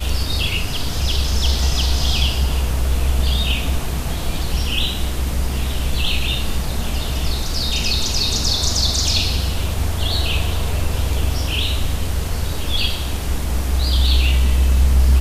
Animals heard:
Ovenbird, Red-eyed Vireo